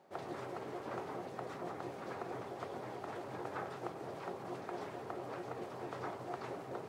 SE MACHINES MILL's mechanism 07
One of the machines in watermill.
rec equipment - MKH 416, Tascam DR-680